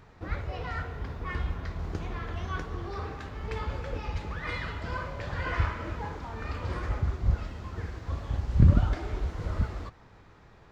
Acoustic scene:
residential area